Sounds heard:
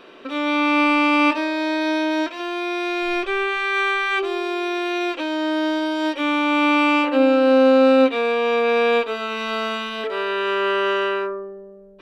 bowed string instrument, musical instrument, music